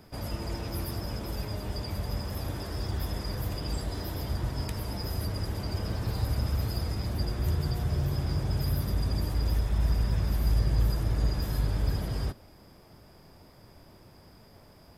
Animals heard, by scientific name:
Ornebius aperta